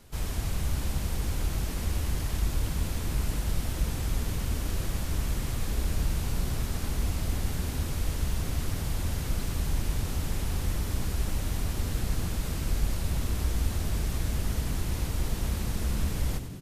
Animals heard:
Red Crossbill